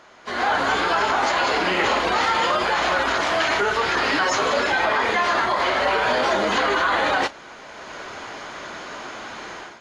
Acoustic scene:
crowded indoor